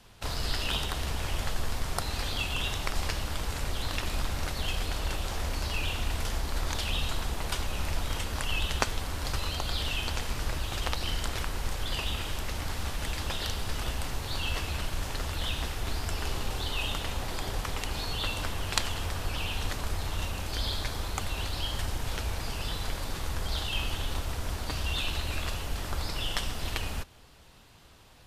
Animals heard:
Red-eyed Vireo